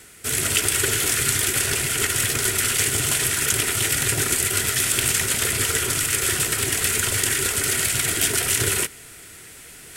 0379 Water flow 2
Water flow. Kids playing in the background at Changdeokgung Palace, Secret Garden.
20120721
korea, seoul